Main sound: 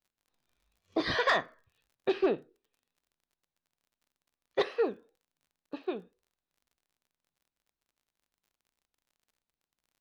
sneeze